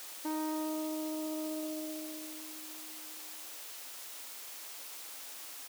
Sampling of my electro acoustic guitar Sherwood SH887 three octaves and five velocity levels
acoustic, multisample, guitar